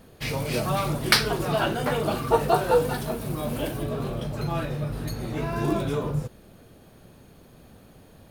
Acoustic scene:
crowded indoor